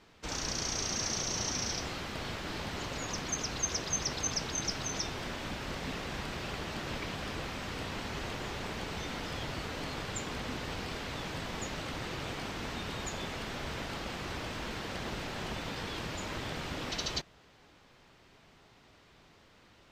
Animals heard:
Mouse-colored Penduline-Tit